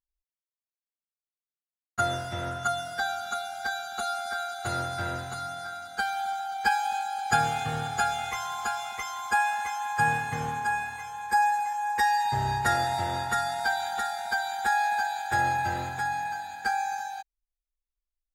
Piano & Synth from DAW message for additional services